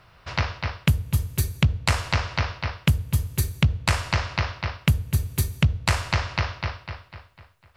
SnS Drums
The drums accompaniment for Soundswaves and Sureality. Created using Mixcraft Pro Studio 7.